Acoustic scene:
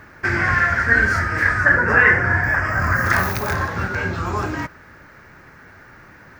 crowded indoor